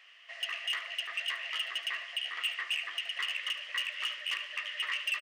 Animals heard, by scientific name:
Boana faber, Sphaenorhynchus surdus